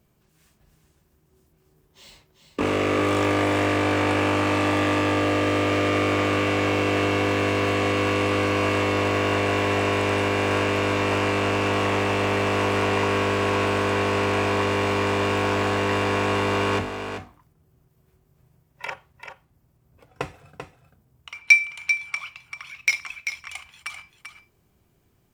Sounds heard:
coffee machine, cutlery dishes